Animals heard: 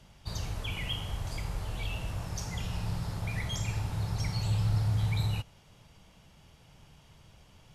Gray Catbird